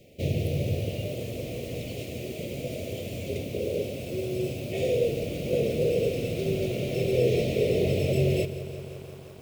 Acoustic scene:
residential area